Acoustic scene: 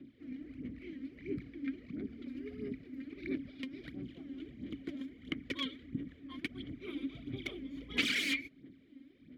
park